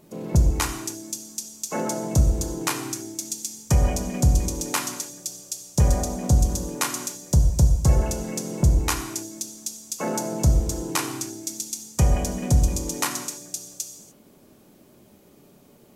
piano hip hop trap loop
Loop made in FL11 with a few piano notes + some drums.
This is my mastering chain test which i am working on for some time now.